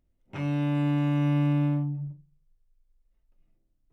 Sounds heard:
bowed string instrument, musical instrument, music